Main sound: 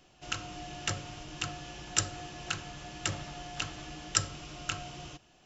valve